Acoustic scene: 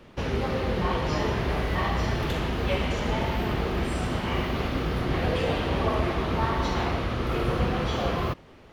subway station